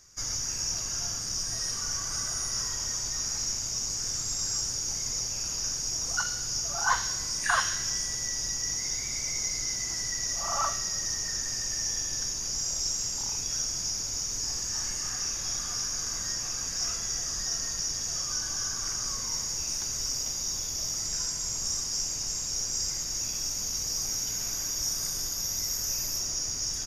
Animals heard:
Black-faced Antthrush, Buff-breasted Wren, Mealy Parrot, Rufous-fronted Antthrush, Thrush-like Wren, White-rumped Sirystes